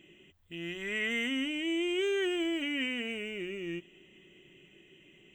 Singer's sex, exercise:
male, scales